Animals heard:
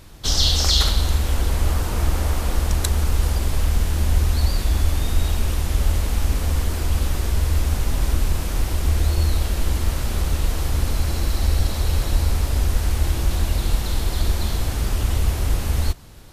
Eastern Wood pewee, Ovenbird, Pine Warbler